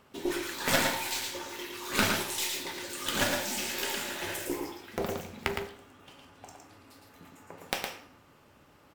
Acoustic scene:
restroom